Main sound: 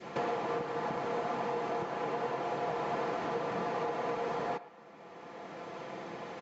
fan